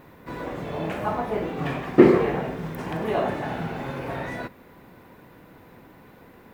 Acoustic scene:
cafe